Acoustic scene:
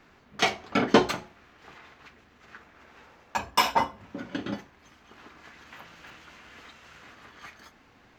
kitchen